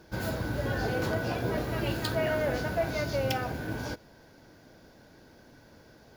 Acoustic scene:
crowded indoor